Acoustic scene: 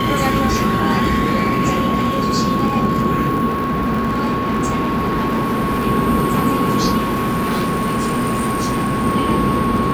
subway